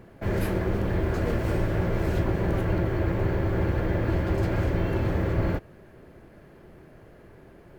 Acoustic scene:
bus